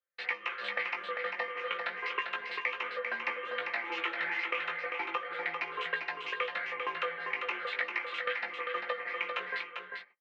A Free Hip Hop Instrumental For Any Use...